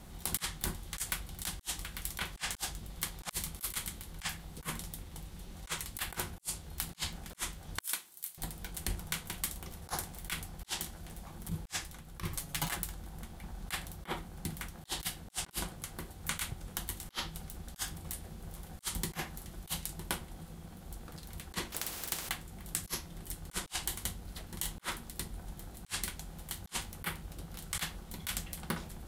I made fire in the stove of a herders cabin in the alps preparing supper. Outside the wind howling, two meters of snow. This is a raw recording with Zoom H2n.